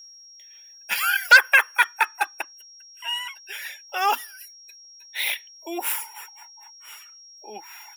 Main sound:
laughter